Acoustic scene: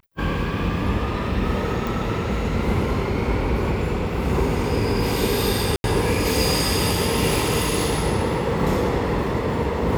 subway station